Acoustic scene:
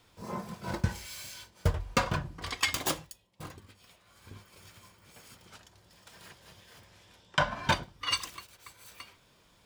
kitchen